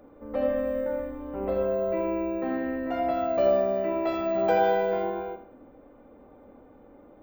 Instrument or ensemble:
solo piano